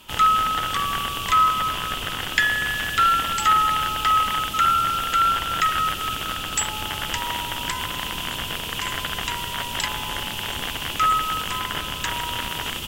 Inspired by a strange Japanese number station I heard around 2012. It gets even creepier if you lower the pitch.